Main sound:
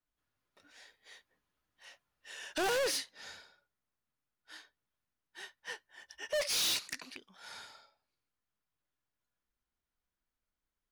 sneeze